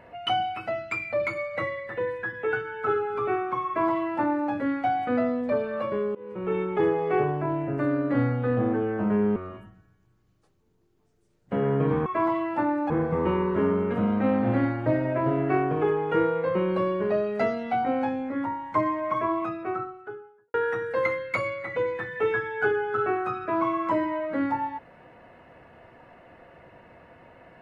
Practice Files from one day of Piano Practice (140502)
Piano, Practice, Logging